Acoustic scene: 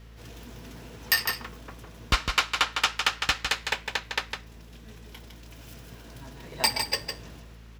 kitchen